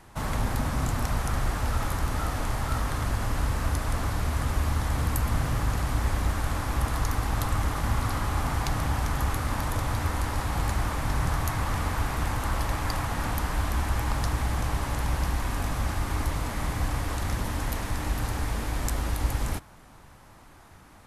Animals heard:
American Crow